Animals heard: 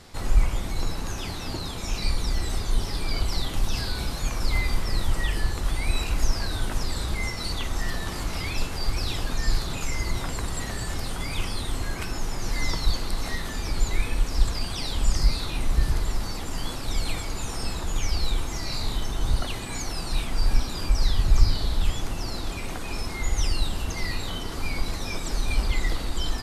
Rufous-collared Sparrow, Yellow-backed Oriole